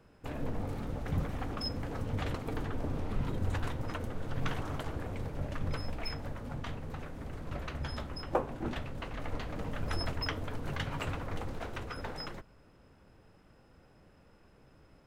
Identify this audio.
Recording of a watermill at an outdoors museum in Denmark. Recording is a close up recording of the grinder/rocks. Recording is of mill with and without grinding corn to flower. Sound of water, some voice and slow to fast grind.
old, mill, fieldrecording, watermill